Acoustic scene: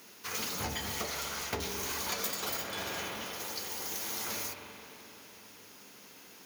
kitchen